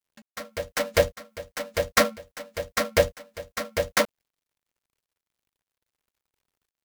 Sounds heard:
clock, mechanisms